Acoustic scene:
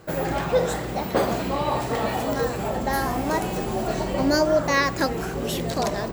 cafe